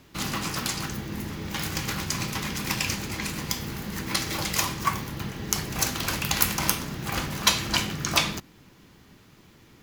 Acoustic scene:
restroom